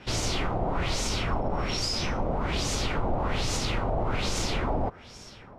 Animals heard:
Black-throated Green Warbler